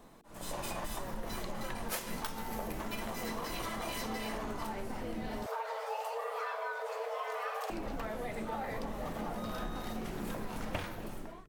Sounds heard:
mechanisms